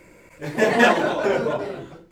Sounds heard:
chuckle and chortle, laughter, human voice